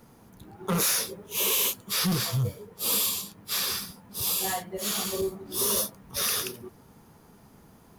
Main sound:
sniff